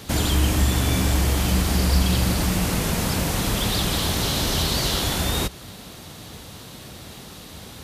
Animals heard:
Blackburnian Warbler, Eastern Wood pewee, Ovenbird, Pine Warbler, Red-eyed Vireo